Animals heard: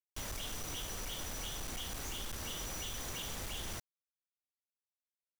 Gray Apalis